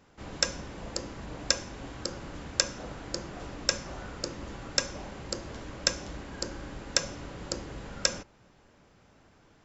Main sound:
valve